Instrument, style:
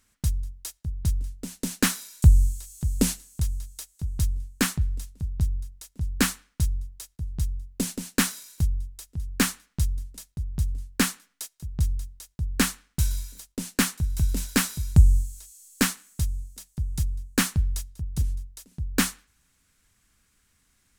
drum kit, hiphop